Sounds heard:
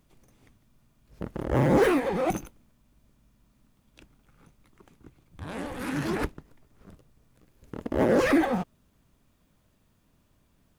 zipper (clothing), domestic sounds and home sounds